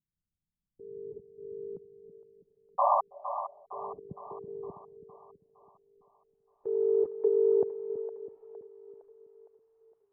A British call tone recorded directly from phone.